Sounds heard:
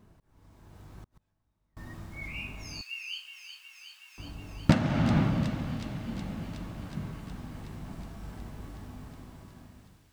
bird, fireworks, explosion, wild animals, animal